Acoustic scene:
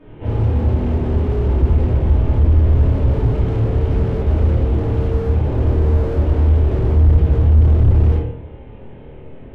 bus